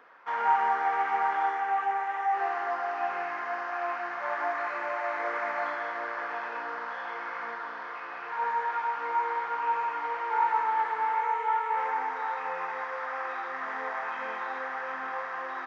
Spacial Hymn
Playing my keyboard, slow notes of the hymn "How Greeat Thou Arst" Used it for background for narration of a video about the universe.
calm, christian, hymn